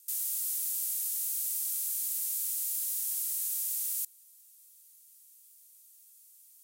Four Seconds Of Perfect White Noise
Exactly four seconds of absolutely flawless, clean white noise. Made in Sylenth1 in FL Studio 20.
ambiance, ambience, ambient, atmos, atmosphere, atmospheric, background, background-sound, brown, brown-noise, drone, fx, general-noise, noise, perfect, pink, pink-noise, sfx, soundscape, special, white, white-noise